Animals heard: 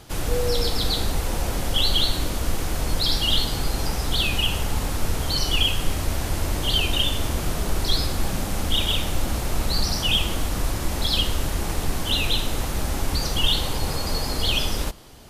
Blue Jay, Mourning Dove, Red-eyed Vireo, Yellow-rumped Warbler